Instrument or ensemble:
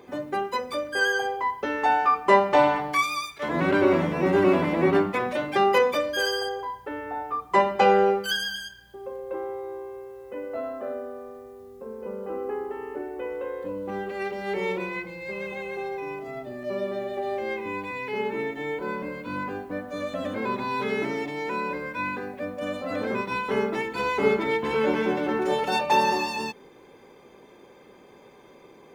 accompanied violin